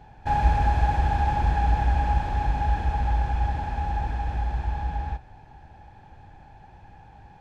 SteamPipe 4 Ambient Landscape E3
This sample is part of the "SteamPipe Multisample 4 Ambient Landscape"
sample pack. It is a multisample to import into your favourite samples.
An ambient pad sound, suitable for ambient soundsculptures. In the
sample pack there are 16 samples evenly spread across 5 octaves (C1
till C6). The note in the sample name (C, E or G#) does not indicate
the pitch of the sound but the key on my keyboard. The sound was
created with the SteamPipe V3 ensemble from the user library of Reaktor. After that normalising and fades were applied within Cubase SX & Wavelab.
multisample, reaktor, atmosphere, ambient, pad